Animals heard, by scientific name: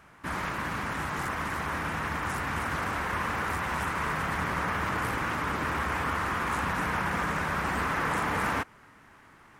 Chorthippus brunneus